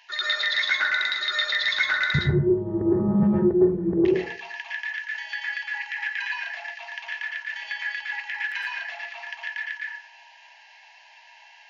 beat with kaoos